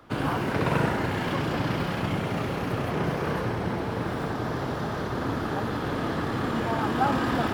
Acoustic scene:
street